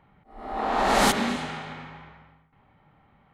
Swoosh test A
Just something I came up with while playing around with this sample:
Reversed, layered, cut and otherwise processed in Cubase 6.5.
It's always nice to hear what projects you use these sounds for.
One more thing:
Please check out my pond5 and Unity profiles: